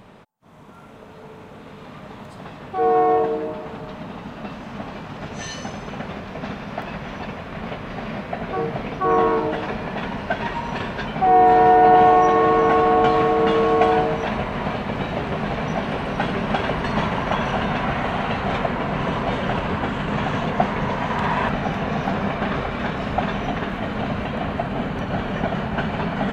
FINALLY GOT THE HORN! Enjoy!
Sony Cybershot Camera
passenger-train, train, railway